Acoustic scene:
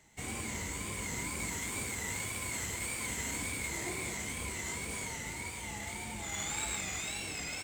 subway station